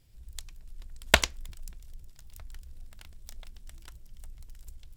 village furnace crackle firewood
In a clay stove in the village